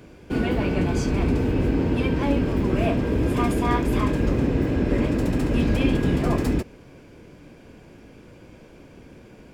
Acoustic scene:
subway